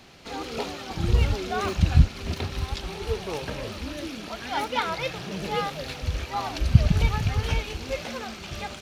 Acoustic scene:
park